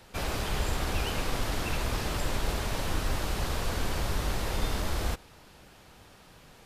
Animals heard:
American Robin